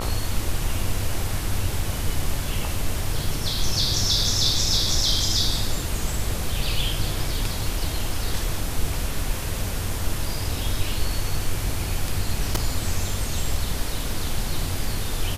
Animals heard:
Blackburnian Warbler, Eastern Wood pewee, Ovenbird, Red-eyed Vireo